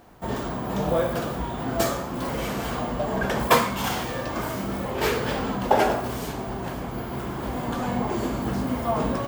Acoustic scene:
cafe